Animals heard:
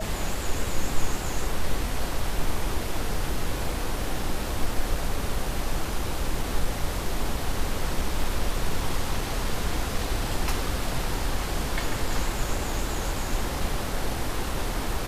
Black-and-white Warbler